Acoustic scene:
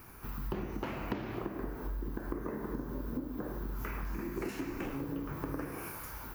elevator